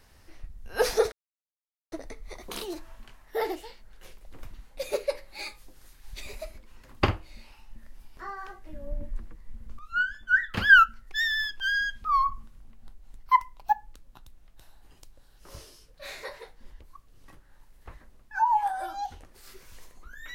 8-00 Atmosphere of children
Atmosphere of children
atmosphere, cz, panska